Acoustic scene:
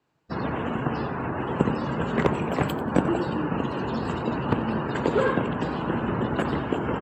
residential area